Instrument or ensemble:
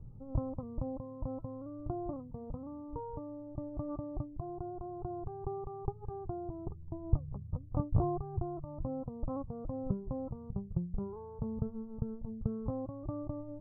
acoustic guitar